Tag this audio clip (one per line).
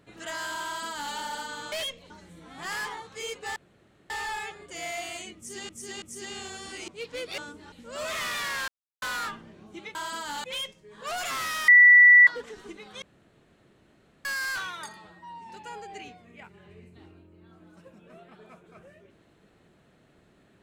birthday
chant